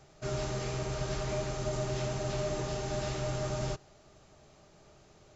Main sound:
valve